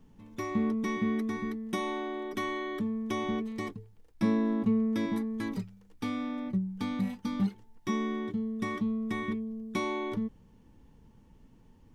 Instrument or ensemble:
acoustic guitar